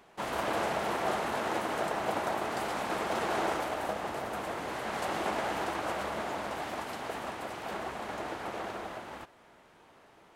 pluie-grenier
Rain on the roof of my attic
Pluis sur les tuiles de mon grenier
pluie, storm, attic